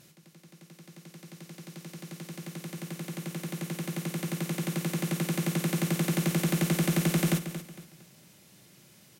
Snare Roll 16th
Dance, Hardcore, Snare, Snare-Roll